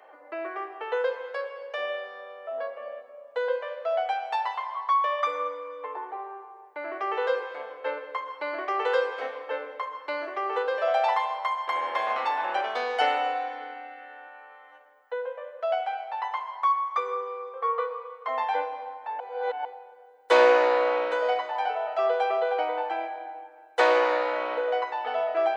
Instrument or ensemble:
solo piano